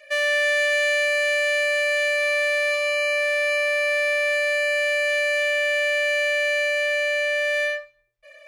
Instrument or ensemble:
tenor saxophone